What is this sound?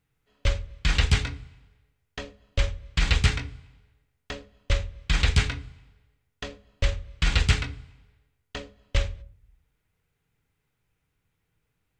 self made drum loop 3
loop, rhythm